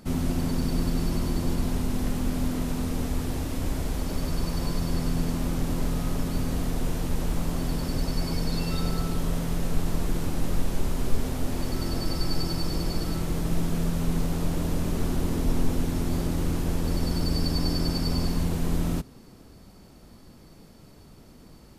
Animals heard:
Black-throated Green Warbler, Dark-eyed Junco, Hermit Thrush